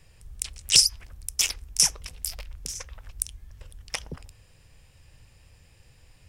slime noise 8 1
Slime noises done by J. Tapia E. Cortes
putty, GARCIA, goo, slime, live-recording, Mus-152, SAC